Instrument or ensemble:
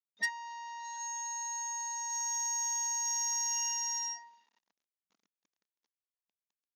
accordion